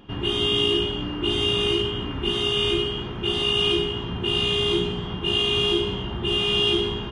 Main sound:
alarm